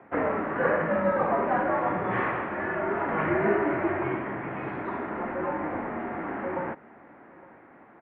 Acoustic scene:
subway station